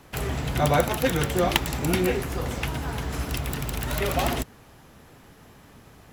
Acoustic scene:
crowded indoor